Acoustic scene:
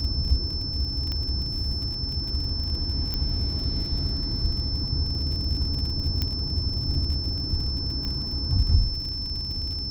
car